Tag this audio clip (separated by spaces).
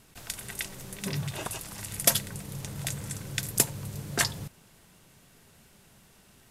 bathroom poo pooing poop shit toilet water